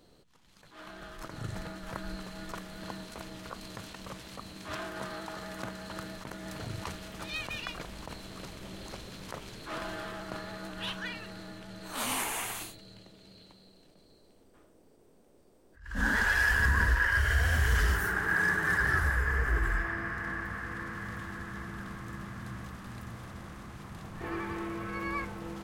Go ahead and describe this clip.
Evil Horse
A horse in London is actually an alien monster
monster, horse, big-ben